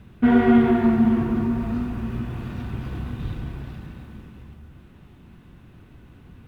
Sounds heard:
alarm